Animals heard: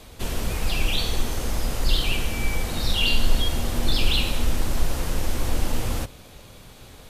Black-throated Green Warbler, Hermit Thrush, Red-eyed Vireo